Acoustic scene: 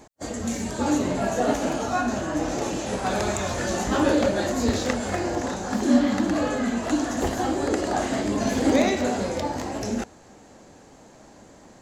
crowded indoor